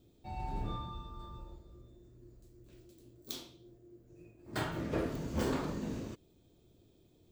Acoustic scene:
elevator